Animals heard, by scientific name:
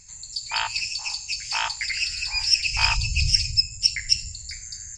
Dendropsophus minutus, Dendropsophus nanus, Pithecopus azureus, Scinax fuscovarius